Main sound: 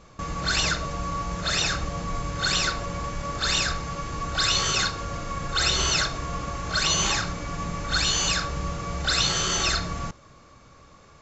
slide rail